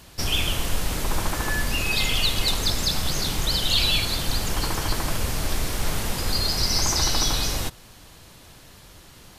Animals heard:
Chestnut-sided Warbler, Downy Woodpecker, Hermit Thrush, Indigo Bunting, Red-eyed Vireo